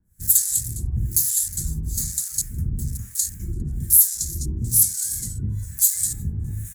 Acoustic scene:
street